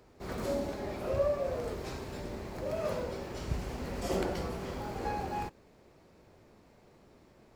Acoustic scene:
restaurant